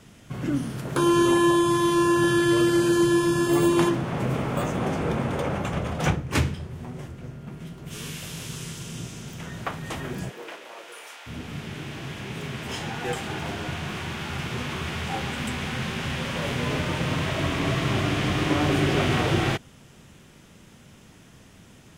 017-Inside Parisian metro going
Line 1, 2012, Blumlein stereo recording (MKH 30)
go, inside, metro, Parisian